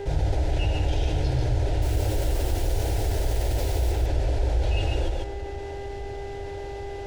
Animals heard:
Common Grackle, unidentified bird